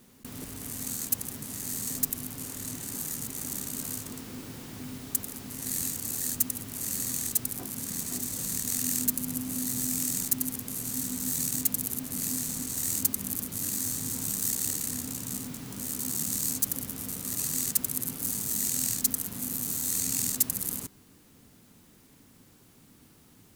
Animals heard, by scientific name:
Chorthippus albomarginatus